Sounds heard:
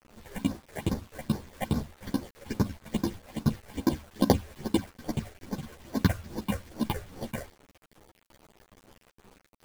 run